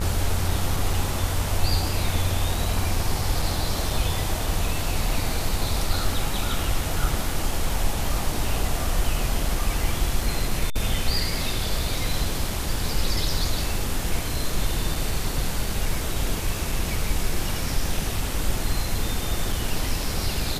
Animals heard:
American Crow, Black-capped Chickadee, Chestnut-sided Warbler, Eastern Wood pewee